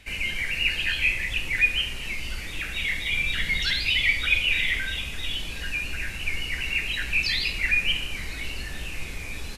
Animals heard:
Red-billed Leiothrix